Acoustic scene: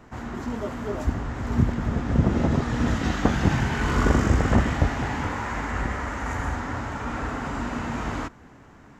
street